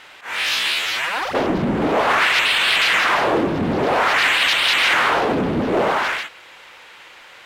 Retro Futuristic Alien Sound 01
sound, effect, futuristic, game, old, sample, computer, tune, scifi, school, retro, original, sci-fi, fiction, cool